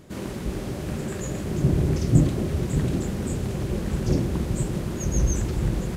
A fairly strong summer thunderstorm, recorded with a Rode Stereo Videomic pro plugged into a camcorder.
The lightning bolt in the photo can be heard at -05:50 on the recording.
Thunderstorm, Rain, Storm, Weather, Loud, Thunder, Lightning